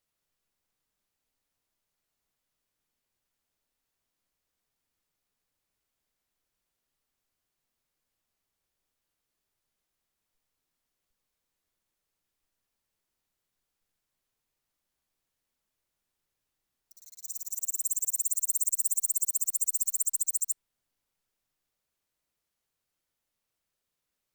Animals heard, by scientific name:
Pholidoptera littoralis